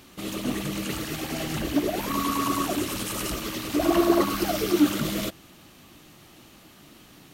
Post Apocalyptic2
this is another post Apocalyptic and can be used to ascentuate a factory scene
machinery, mechanical, factory, machine, loop